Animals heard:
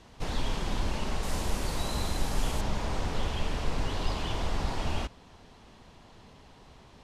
Eastern Wood pewee, Red-eyed Vireo